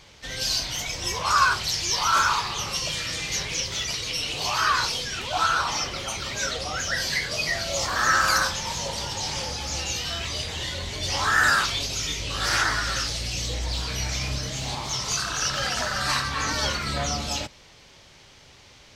bird market in jogjakarta
This is the atmosphere of the recording bird market in Yogyakarta, Indonesia
Recorded in June 2013. Enjoy ..
I use Zoom H4N
nature, ambient, market, indonesia, birds, field-recording, yogyakarta, bird